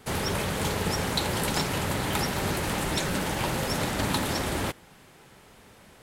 Crow-in-distance
Rainy day, a lonely crow sits on a tree and caws. Several calls at a distance. Almost inaudible traffic. Recorded in a Swiss village, 1000 meters above sea level.
field-recording, Singlecrow, lightrain, bird, nature